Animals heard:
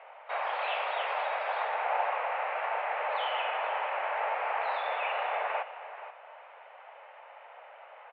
Ovenbird, Red-eyed Vireo